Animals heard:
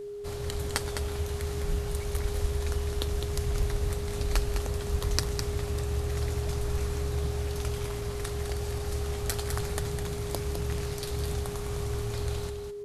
American Goldfinch